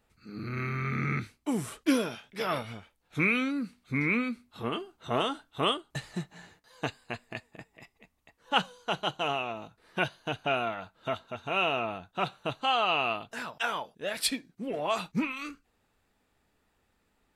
VG Voice - Hero
Voice samples for video games I made for a TIGSource game competition using Audacity. They're made to be chopped up and as flexible as possible for a video game.
This one is of a male hero type character. The sample includes no words, just vocalizations like grunts, eating sounds, and hit sounds.
non-verbal, video-game, vocal